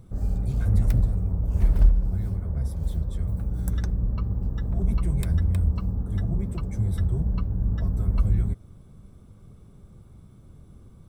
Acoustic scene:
car